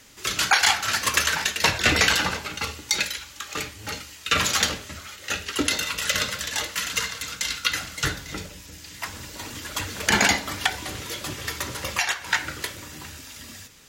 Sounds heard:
cutlery dishes, running water